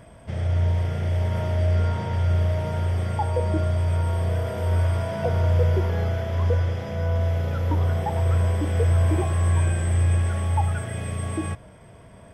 Unknown Ambience 2
(Description is updated in 22.05.2022)
This a second time making a ambience.
horror, ambience, fnaf